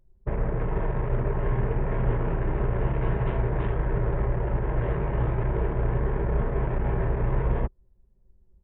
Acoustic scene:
elevator